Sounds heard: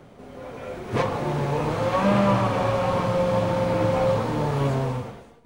accelerating and revving and vroom, car, motor vehicle (road), vehicle, engine